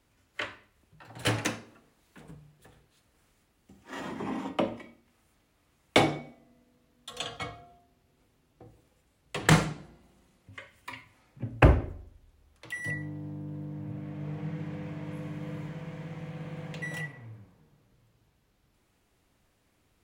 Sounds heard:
door open close, microwave, wardrobe drawer open close